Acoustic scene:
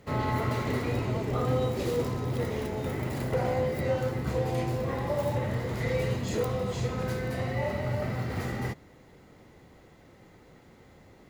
crowded indoor